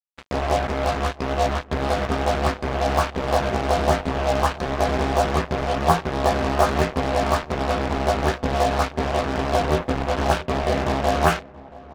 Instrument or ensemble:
didgeridoo